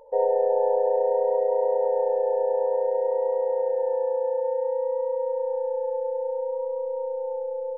Piano test 1
Piano used in LMMS addzynsubfx,,just experimenting
Ambiance, Ambient, Lmms, Loop, Piano, Synth